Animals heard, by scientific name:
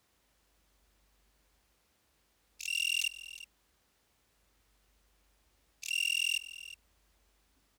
Oecanthus pellucens